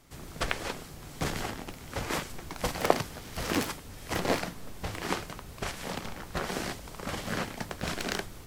carpet 18a trekkingboots walk
Walking on carpet: trekking boots. Recorded with a ZOOM H2 in a basement of a house, normalized with Audacity.
steps, footsteps, footstep